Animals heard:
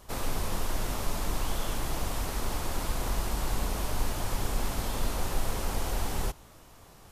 Hermit Thrush